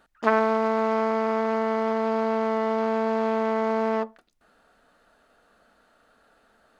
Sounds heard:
trumpet, brass instrument, musical instrument, music